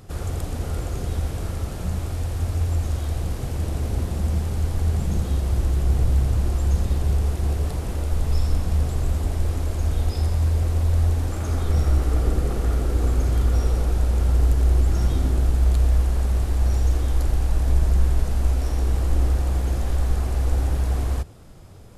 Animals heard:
American Crow, Black-capped Chickadee, unidentified bird